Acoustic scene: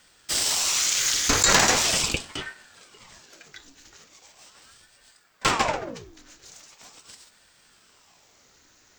kitchen